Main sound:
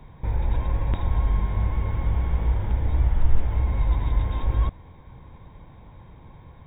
mosquito